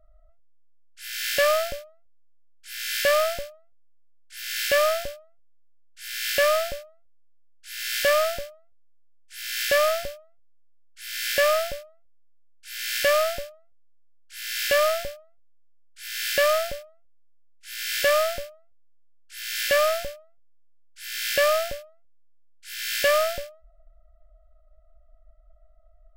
Game Radar
Mixing a few bfxr sounds into a cool/cute radar signal sound.